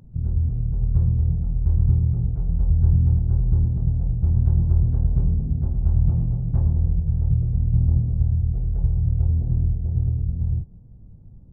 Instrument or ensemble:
bass drum